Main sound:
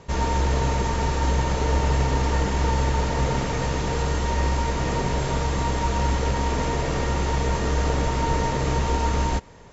fan